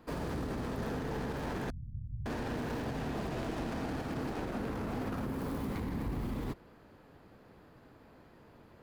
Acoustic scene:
street